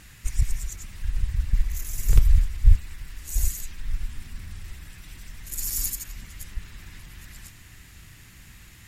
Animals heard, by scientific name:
Pseudochorthippus parallelus